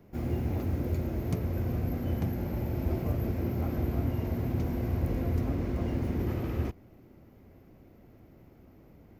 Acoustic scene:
subway